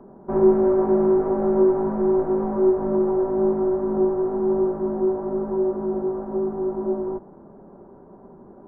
Scary Horn sound fx.
bogey, creepy, drama, dramatic, fear, film, fx, haunted, horn, Horror, movie, scary, sinister, sound-design, spooky, terrifying, terror, thrill